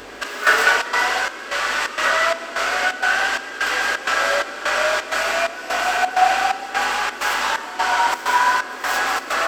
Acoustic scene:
subway